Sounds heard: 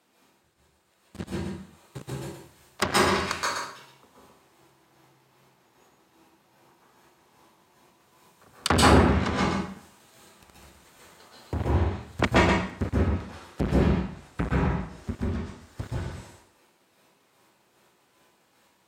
footsteps, window open close